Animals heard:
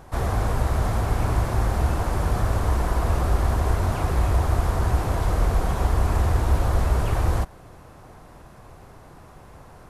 Gray Catbird